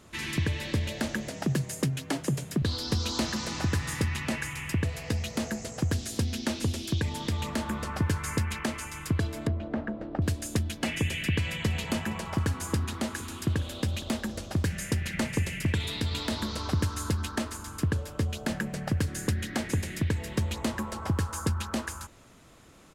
Meet The Fish (loop)
A short rhytmic loop made for a little unreleased demo game :)
fish, free, game, loop, meet, music, rhytmic, soundtrack